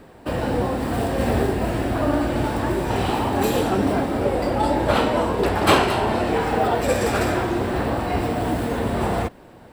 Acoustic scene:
restaurant